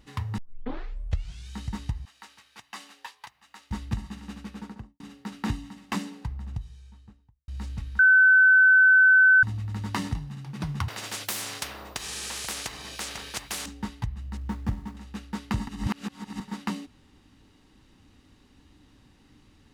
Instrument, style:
drum kit, latin